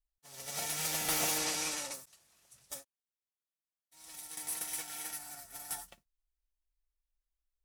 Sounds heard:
insect, wild animals, animal